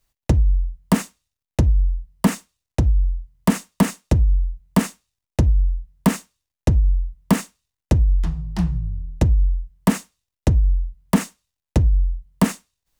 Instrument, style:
drum kit, rock